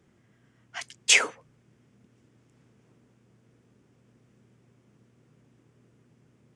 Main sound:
sneeze